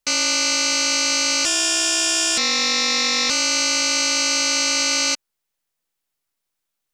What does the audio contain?
a glitch sound could be used in dubstep. made in fl studio
dubstep, fl, fruity, glitch, inch, loops, nails, nine, studio